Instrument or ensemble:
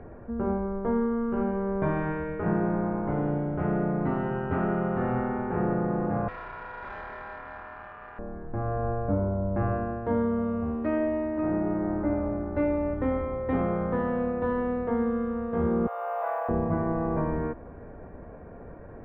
solo piano